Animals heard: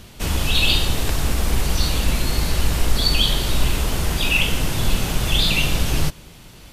Black-and-white Warbler, Eastern Wood pewee, Red-eyed Vireo